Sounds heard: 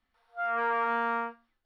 wind instrument and woodwind instrument, musical instrument, music